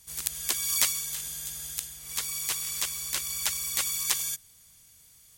Ambience Spooky Electric Loop 00
An electric ambience sound to be used in sci-fi games, or similar futuristic sounding games. Useful for establishing a mystical spooky background atmosphere for building up suspense while the main character is exploring dangerous territory.
ambience, ambient, atmosphere, cinematic, dark, drone, electric, electronic, futuristic, game, gamedev, gamedeveloping, games, gaming, horror, indiedev, indiegamedev, loop, sci-fi, sfx, soundscape, spooky, video-game, videogames